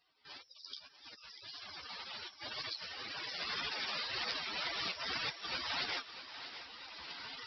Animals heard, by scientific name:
Nemobius sylvestris